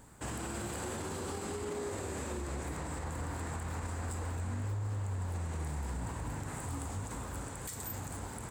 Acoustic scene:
street